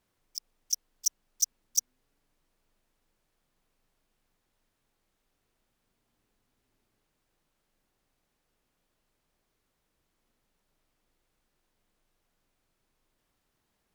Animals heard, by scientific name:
Eupholidoptera smyrnensis